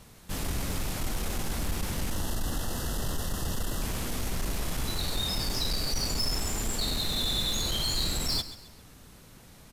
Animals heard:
Winter Wren